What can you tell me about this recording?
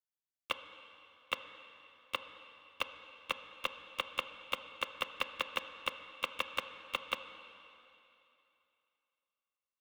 A dual mono simulation of a geiger counter passing over a hotspot.
clicks, geiger-counter, instrument, mono, particle-detector, radiation